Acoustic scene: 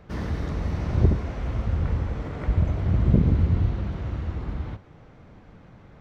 residential area